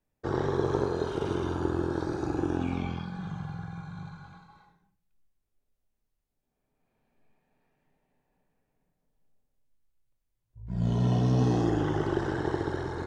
The devil inside of me!
Recorded with Zoom H2. Edited with Audacity.